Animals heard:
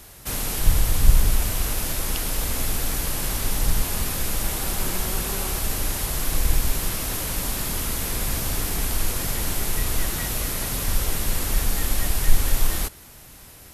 Erckel's Francolin